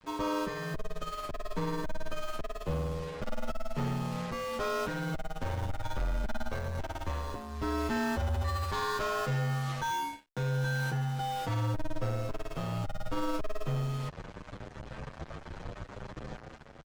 Centaur Forest
Randomly generated melody.
game-design, soundtrack, video-game, 8-bit, retro